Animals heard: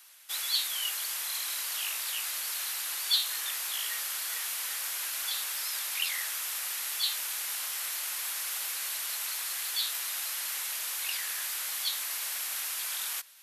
Eurasian Skylark, Hawaii Amakihi